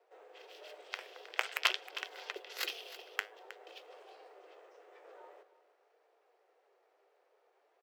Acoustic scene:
crowded indoor